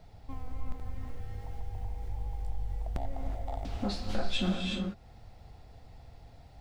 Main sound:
mosquito